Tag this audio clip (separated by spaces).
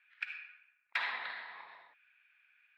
cocking fire gunshot